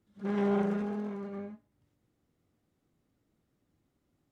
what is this
Chair-Stool-Wooden-Dragged-01
The sound of a wooden stool being dragged on a kitchen floor. It may make a good base or sweetener for a monster roar as it has almost a Chewbacca-like sound.
Pulled, Wooden, Stool, Drag, Ceramic, Pushed, Dragged, Wood, Roar, Kitchen, Snarl, Pull, Tile, Push, Monster